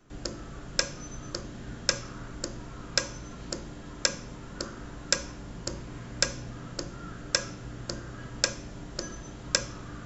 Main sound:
valve